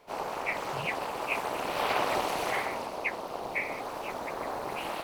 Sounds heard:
bird, ocean, wild animals, animal, water